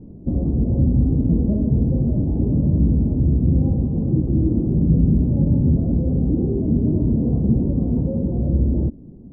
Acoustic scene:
subway station